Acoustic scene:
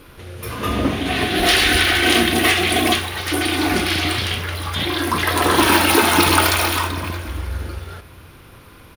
restroom